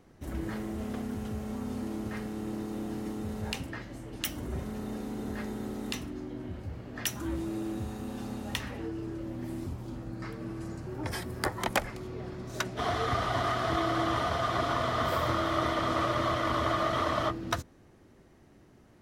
Espresso Machines
These are the noises of a coffee grinder followed by an espresso machine.